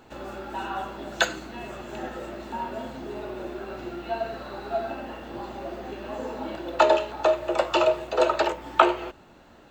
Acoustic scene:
cafe